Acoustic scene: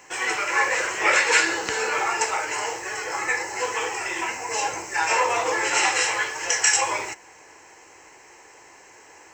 restaurant